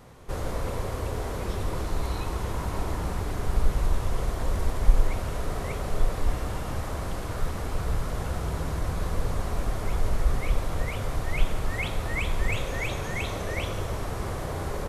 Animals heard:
Northern Cardinal